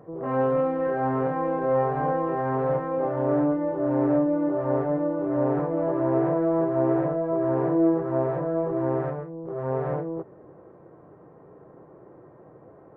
horns main theme
riff, electronica, soundscape, synth